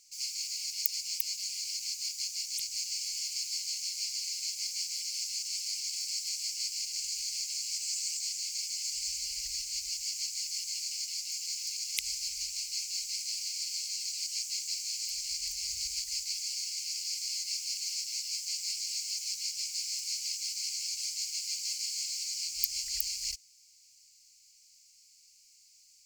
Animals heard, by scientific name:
Tylopsis lilifolia